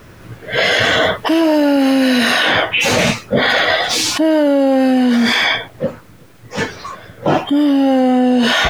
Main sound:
sigh